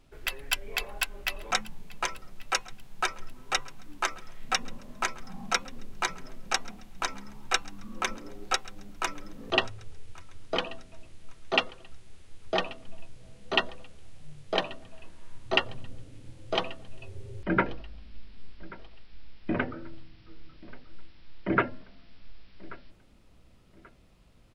Tabletop clock ticking at various speds, slowed down
A bog standard, small, plastic tabletop Prim clock, made in Czechoslovakia in the '70s or '80s maybe.
- original
- quarter (24 kHz)
- eighth (12 kHz)
- tenth (9600 Hz)
clock, slowed